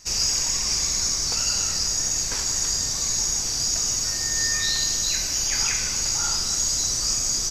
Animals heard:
Buff-breasted Wren, Pygmy Antwren